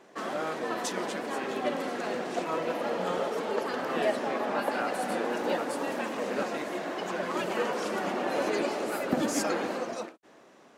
General murmur, echoey space
murmur, quiet, echoey-space, people, audience, echo, hall, chatter